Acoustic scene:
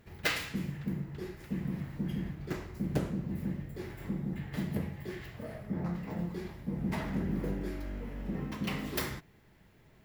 cafe